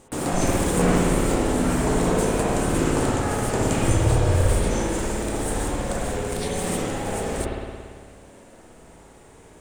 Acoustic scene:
crowded indoor